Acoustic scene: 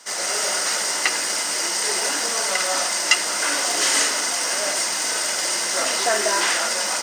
restaurant